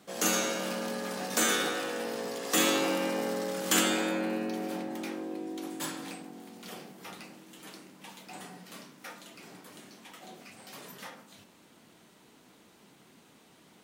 clock scape bad iburg
Recorded with the iPhone (iTalk App) in the clock museum Bad Iburg close to Osnabrück, Germany. I walked through the room while recording.
sound, ticking, clockworks, bell, clock, museum, tac, chime, tic